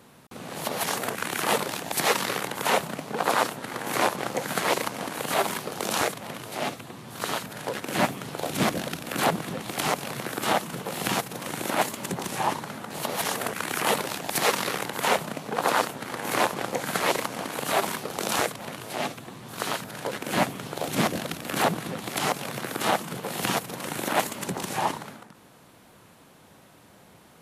A person walking on a thin layer of snow, making a crunchy sound. Recorded using an iPhone.
crunching, footsteps, walk, walking, snow